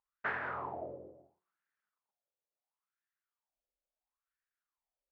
Dark Timpani 5
A dark Timpani with a lot of low-end No.5. Have fun!